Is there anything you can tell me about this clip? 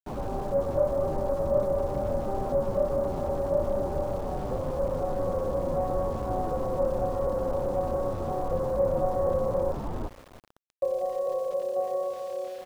lonely piano6 60bpm
suspense, piano, interlude, atmosphere, spooky, cinematic, loop, ambience, horror, trailer, mood, radio, soundscape, chord, background, jingle, scary, pad, instrumental, movie, film, ambient, dark, instrument, background-sound, dramatic, music, drama